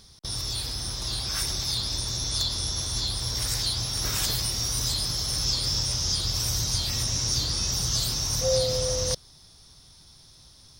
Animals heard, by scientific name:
Neotibicen pruinosus